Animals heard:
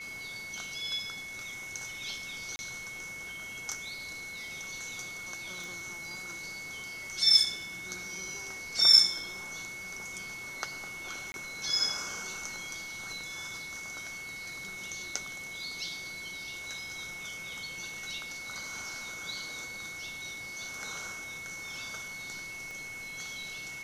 Apapane, Hawaii Amakihi, Hawaii Creeper, Iiwi